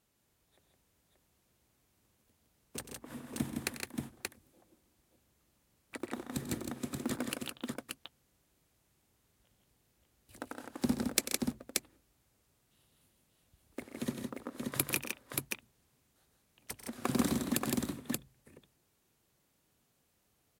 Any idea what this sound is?
CAR-GEARSTICK, Volkswagen Golf GLE 1.8 Automatic, changing gears with gearstick, different changes, engine off-0001
Part of Cars & other vehicles -pack, which includes sounds of common cars. Sounds of this pack are just recordings with no further processing. Recorded in 2014, mostly with H4n & Oktava MK012.
Volkswagen, car, stick-shift, vehicle, automatic, gearstick